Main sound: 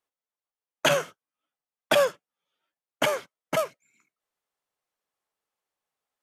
cough